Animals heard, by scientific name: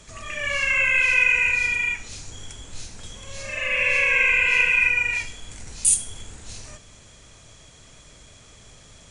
Physalaemus albonotatus